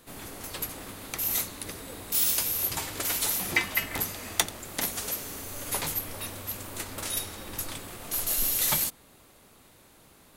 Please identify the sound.
Usine-3-machines-récentes
Sounds recorded a few years ago in Le Mans. Semi automated line for car parts production.
mechanical, industrial, machinery, factory, plant, france, machine